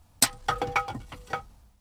Falling logs in a woodshed 06
Falling logs in a woodshed
Recorded with digital recorder and processed with Audacity